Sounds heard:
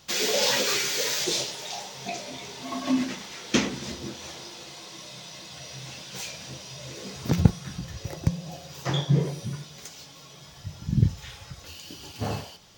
door open close, footsteps, running water